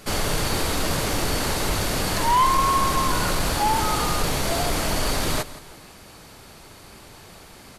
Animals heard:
Common Potoo